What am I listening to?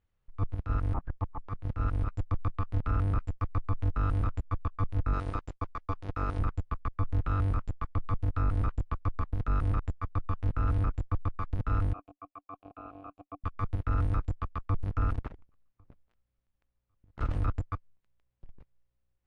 glitchy monotribe loop
digital, electronic, glitch, monotribe, noise, harsh, synth-percussion, lo-fi